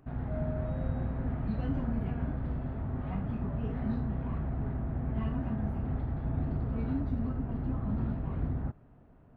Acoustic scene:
bus